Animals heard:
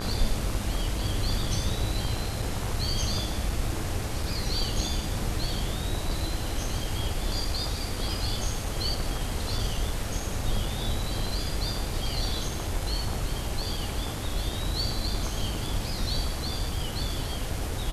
American Goldfinch, Downy Woodpecker, Eastern Wood-Pewee